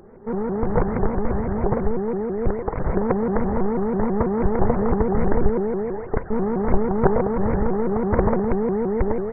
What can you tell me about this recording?
Modulated sinewave in the background with three sustained buzz sounds and random static/whitenoise.